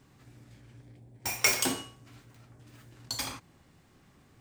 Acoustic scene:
kitchen